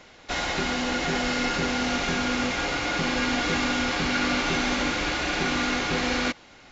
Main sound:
slide rail